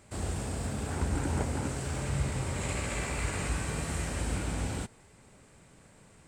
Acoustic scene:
street